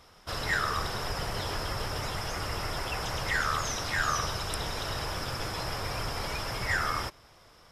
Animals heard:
Slate-colored Boubou